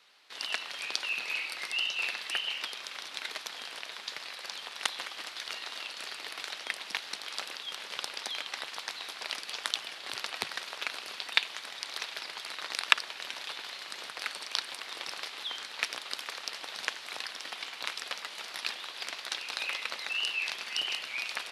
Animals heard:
Red-billed Leiothrix